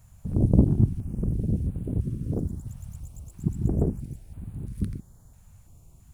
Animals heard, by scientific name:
Pholidoptera aptera